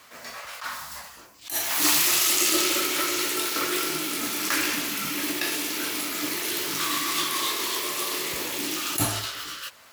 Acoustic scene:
restroom